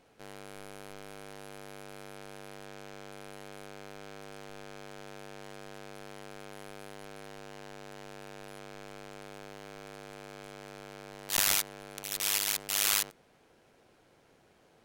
Light Switch
electronic, experimental, sound-enigma, sound-trip